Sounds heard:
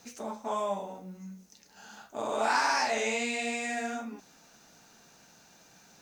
human voice